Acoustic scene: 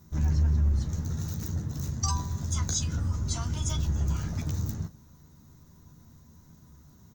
car